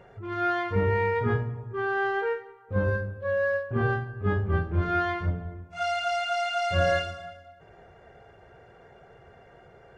Sad Hero
This is one of the musical motifs that I composed on the theme of fairy tales of the Magic Land. This is just a musical score, I used the standard MuseScore3 soundbank to play notes. If you are interested, in my free time I can work on a complete music track, independent projects are welcome. To do this, just send me a message.